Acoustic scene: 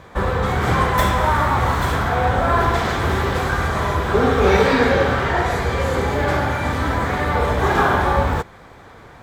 restaurant